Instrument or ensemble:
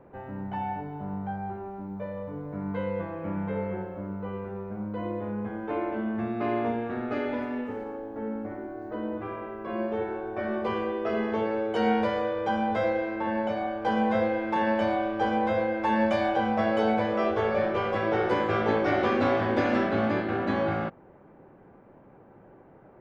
solo piano